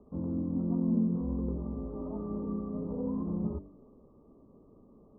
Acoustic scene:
crowded indoor